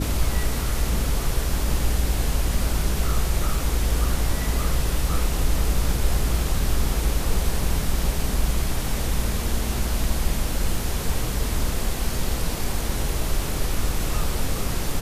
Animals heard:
American Crow